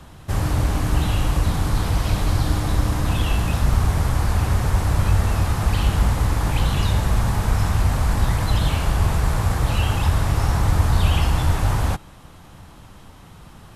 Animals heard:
Red-eyed Vireo